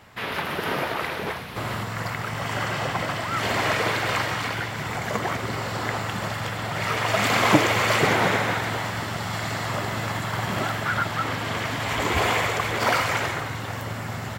Here's what I did a few months ago when I went to the beach. Using a simple voice recorder in my phone, I recorded the sound of the waves splashing. The audio were actually 5 long separate clips. I later merged them all using Audacity.